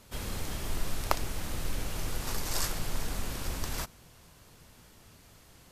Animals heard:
Hermit Thrush